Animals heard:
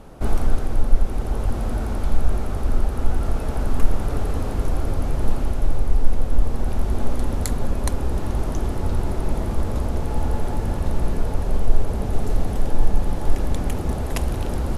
Canada Goose